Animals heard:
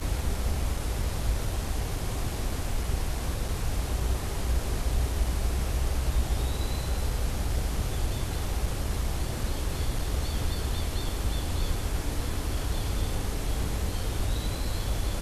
American Goldfinch, Eastern Wood-Pewee